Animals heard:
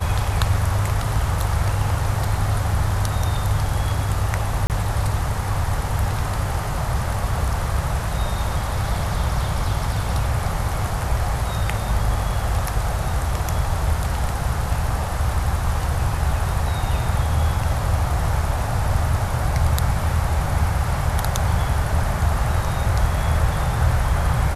Baltimore Oriole, Black-capped Chickadee, Ovenbird